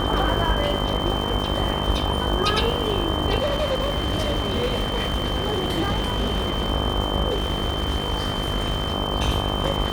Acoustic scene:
residential area